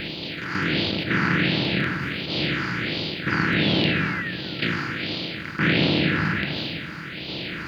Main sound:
sigh